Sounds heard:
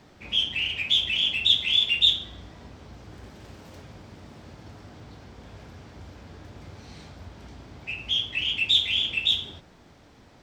bird, wild animals, animal